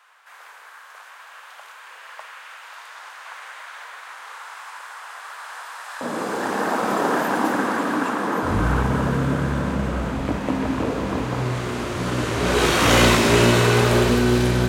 Nightly Dutch Traffic with Tire Squeaking 2
Recording of a traffic crossing in the Dutch town Hilversum. Recorded with Rode NT4 Stereo (XY) Mic and the Zoom H4 recorder.
vehicles, stereo, driving, town, recording, place, car, ambience, nightly, engine, city, moped, village, crossing, traffic